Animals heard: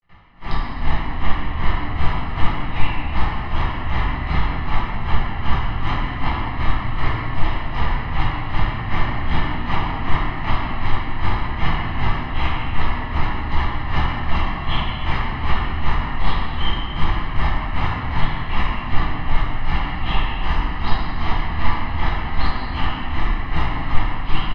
Black-and-white Warbler, Chestnut-sided Warbler, Red-eyed Vireo